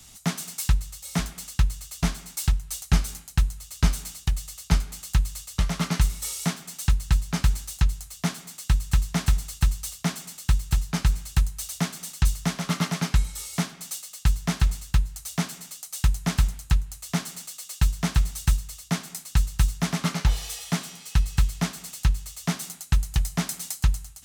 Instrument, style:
drum kit, rock